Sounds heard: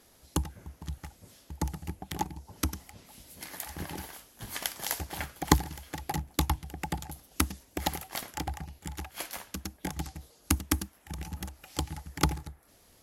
keyboard typing, running water